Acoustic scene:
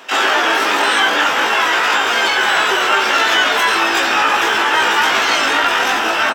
subway station